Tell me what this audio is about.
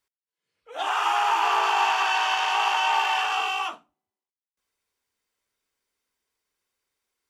scream 2 men
2 men screaming.Recorded with 2 different microphones (sm 58 and behringer b1) via an MBox giving a typical stereo feel.